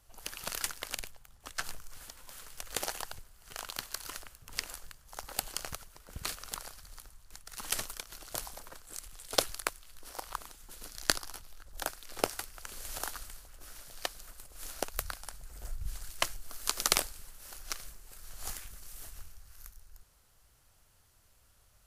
breaking branches
h4zoom recoded, stomping on very dry sticks in the wood
ambient, branches, fear